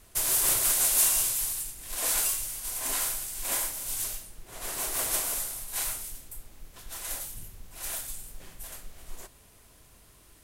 Put the Zoom H5 on a tripod in the kitchen. It was just under a metre up from the floor.
The recording is then of me preparing breakfast (cornflakes). Sounds include fridge door, cupboard door, bowel being taken from cupboard, cornflakes being poured into the bowel and opening and closing of a draw to get a spoon.